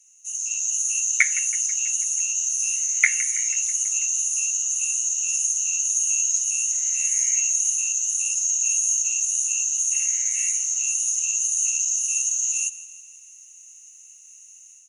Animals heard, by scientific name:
Pithecopus azureus